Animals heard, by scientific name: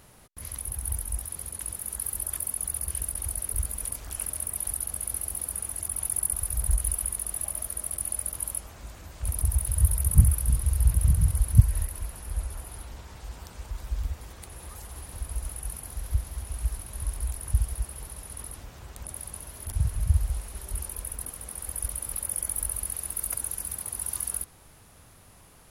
Tettigonia viridissima